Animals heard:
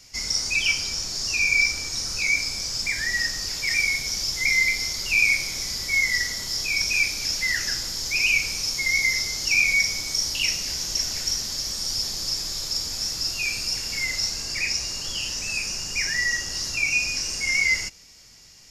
Black-faced Antthrush, Buff-breasted Wren, Hauxwell's Thrush, Ringed Antpipit, Thrush-like Wren, unidentified bird